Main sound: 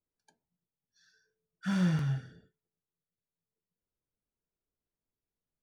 sigh